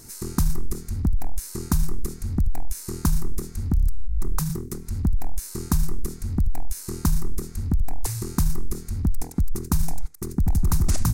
Made with multiple FM synthesisers